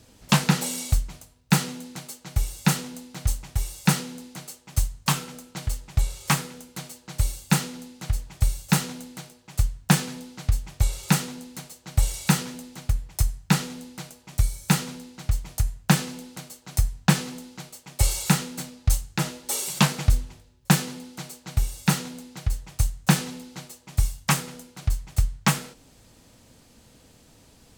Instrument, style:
drum kit, funk